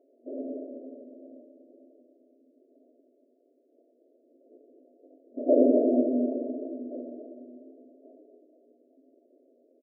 Tampon-Fermeture
Closing the door to the unofficial catacombs of Paris from downstair recorded on DAT (Tascam DAP-1) with a Sennheiser ME66 by G de Courtivron.
door, catacombs, career, paris, underground, closing